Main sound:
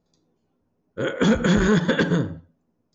throat clearing